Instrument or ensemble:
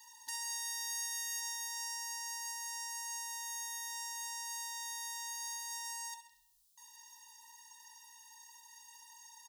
tenor saxophone